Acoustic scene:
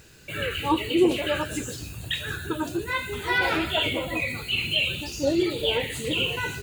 park